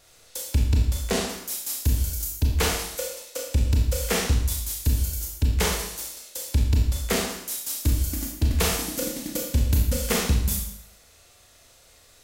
Created in Hydrogen and Korg Microsampler with samples from my personal and original library.Edit on Audacity.
hydrogen, pattern, pack, kick, library, sample, edm, drums, fills, loop, korg, bpm, dance, free, beat, groove